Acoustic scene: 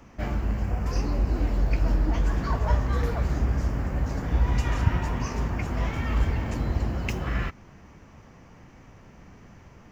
park